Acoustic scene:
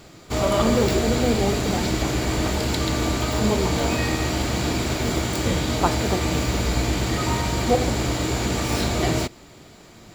cafe